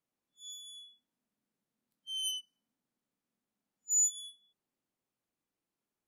This is a "squeak" sound from my teapot's handle ! Recorded with Sony PCM-D50
teapot, metal, squeak